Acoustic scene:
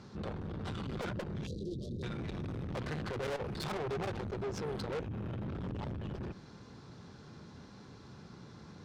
car